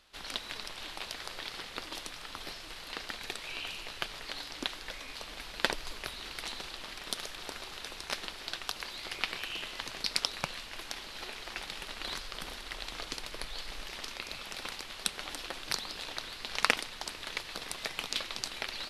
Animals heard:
Omao